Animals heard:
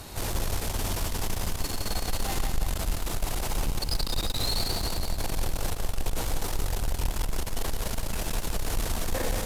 Black-throated Green Warbler, Eastern Wood pewee